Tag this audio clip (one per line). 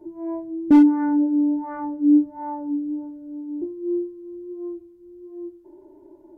acid
alesis
ambient
base
bass
beats
chords
electro
glitch
idm
kat
leftfield
micron
synth